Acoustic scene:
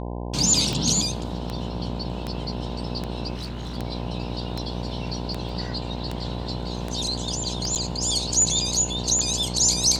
park